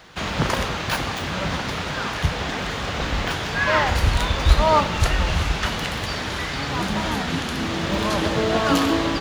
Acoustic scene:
park